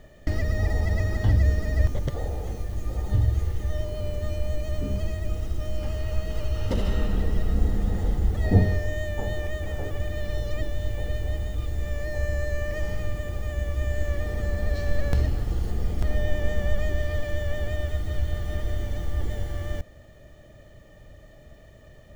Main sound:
mosquito